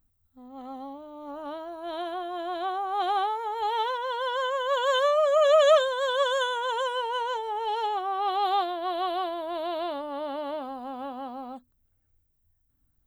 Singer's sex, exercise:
female, scales